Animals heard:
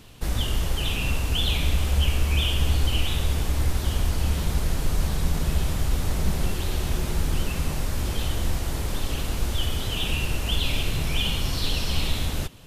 Ovenbird, Red-eyed Vireo, Scarlet Tanager